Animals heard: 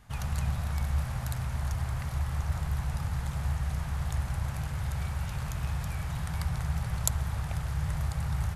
Baltimore Oriole